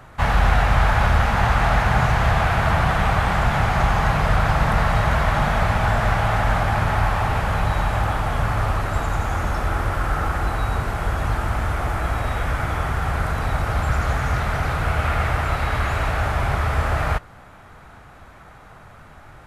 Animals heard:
Black-capped Chickadee